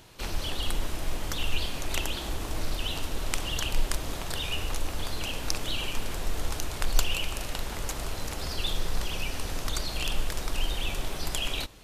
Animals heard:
Black-throated Blue Warbler, Red-eyed Vireo